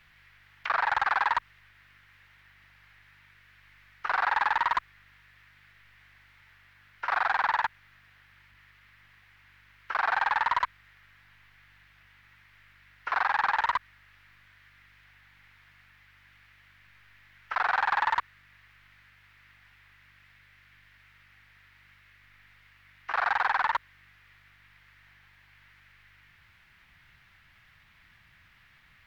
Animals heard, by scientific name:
Rhacocleis germanica